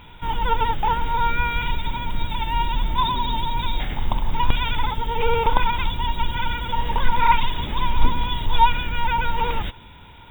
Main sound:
mosquito